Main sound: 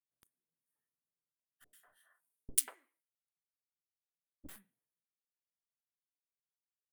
sneeze